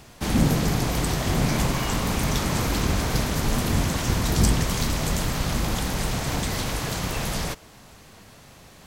rain and thunder 2
Thunderstorm in the countryside near Lyon (France). Recorded with a Zoom H2, edited in Ableton Live 8.
field-recording, nature, rain, storm, thunder, thunderstorm, weather